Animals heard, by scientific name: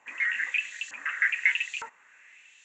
Boana bischoffi, Boana faber, Leptodactylus latrans, Sphaenorhynchus surdus